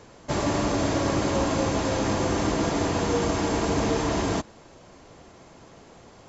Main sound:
fan